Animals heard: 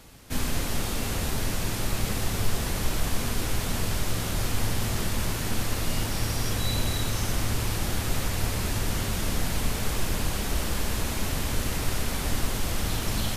Black-throated Green Warbler, Hermit Thrush, Ovenbird